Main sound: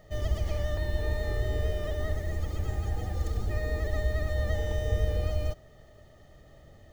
mosquito